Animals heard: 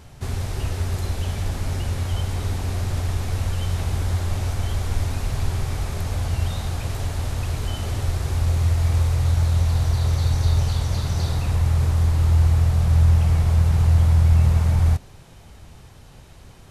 Gray Catbird, Ovenbird, unidentified bird